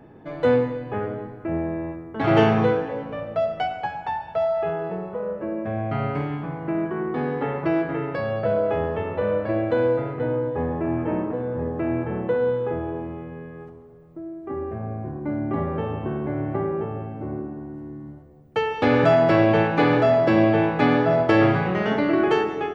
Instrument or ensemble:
solo piano